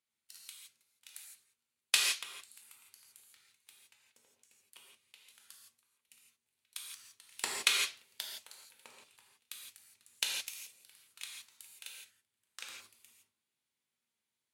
Crackeling Fireplace
This is a recording of my stone fireplace burning with a Zoom H4N Pro. I was burning wet, North Carolina Lob-lolly Pine so that I would end up with a nice, consistent popping sound. Great for any fireplace scene when used at various volume levels.
fireplace, fire-place, flames, woodstove, ambience, wood-stove, fire, wood-fire, atmo, soundscape, field-recording, wood, background-sound, sparks, pine, burning, roaring, atmosphere, background, ambient, atmos, crackling, ambiance, crackle, general-noise, flame